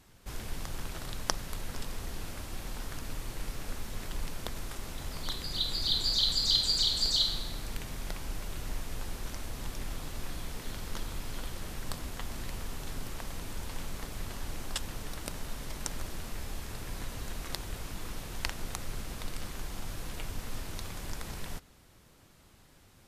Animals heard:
Ovenbird